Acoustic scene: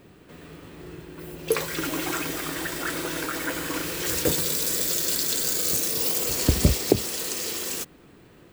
kitchen